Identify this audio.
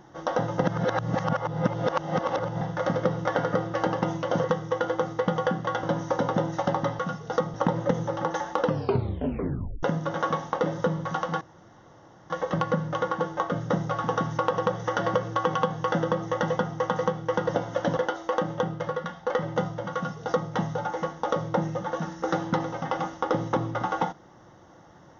3 Theyam dancer begins
Dancer begins his dance
india, kerala, northern, ritual, spirit, theyyam